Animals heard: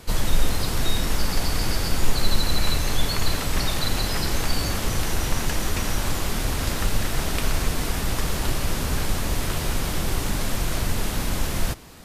Winter Wren